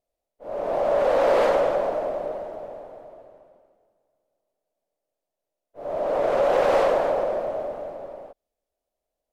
f Synth Wind Whoosh 5
Wind whooshes whoosh swoosh Gust
Gust, whooshes, swoosh, whoosh, Wind